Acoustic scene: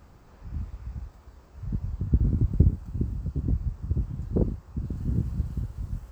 residential area